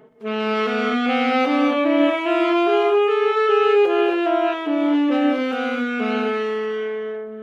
Sax Tenor - A minor
Part of the Good-sounds dataset of monophonic instrumental sounds.
instrument::sax_tenor
note::A
good-sounds-id::6257
mode::harmonic minor
Aminor, good-sounds, neumann-U87, sax, scale, tenor